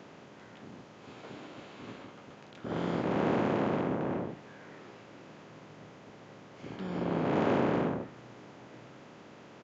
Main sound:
sigh